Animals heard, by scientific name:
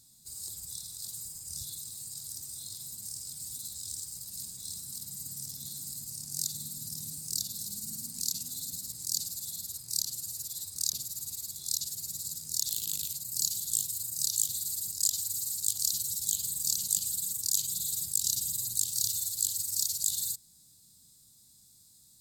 Stauroderus scalaris